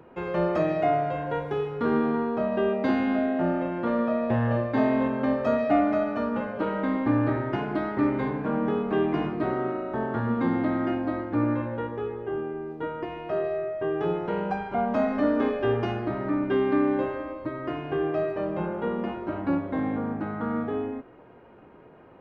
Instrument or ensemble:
solo piano